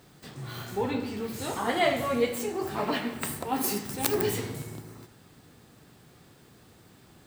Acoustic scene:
cafe